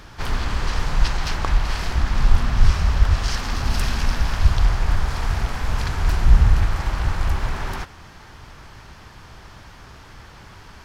A very large parking lot, a few cars go by and someone walks by.